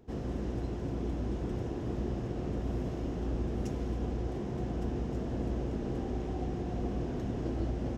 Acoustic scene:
subway